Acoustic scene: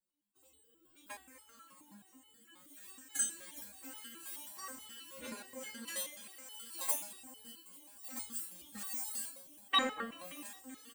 kitchen